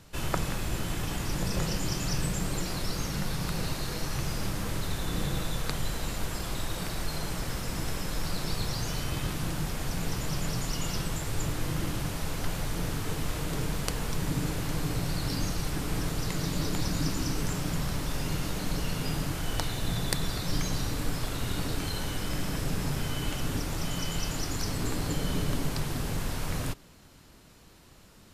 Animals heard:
Blackburnian Warbler, Blue Jay, Golden-crowned Kinglet, Magnolia Warbler, Red-breasted Nuthatch, Winter Wren